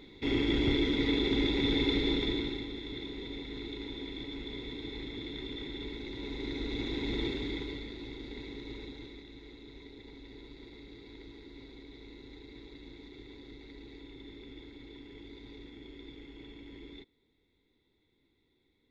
Using an automotive stethoscope on a power steering pump.
stethoscope, Power, steering